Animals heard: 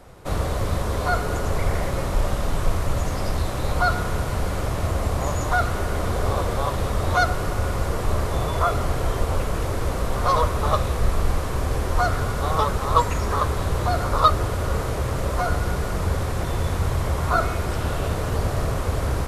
Black-capped Chickadee, Canada Goose, Red-bellied Woodpecker, Red-winged Blackbird